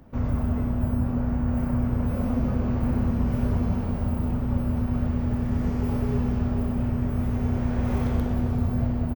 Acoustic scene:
bus